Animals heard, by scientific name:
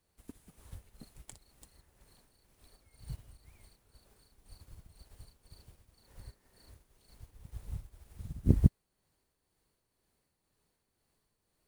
Gryllus campestris